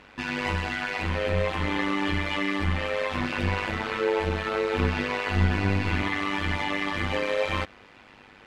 Kojiro Miura is one of my innovative characters .. He is a Rebel fighter hero who conducts many of training trips to look for the strongest to face him .. That is why he dedicated this musical track , which embodies his numerous and arduous trips in a darkest World.
Red Rebel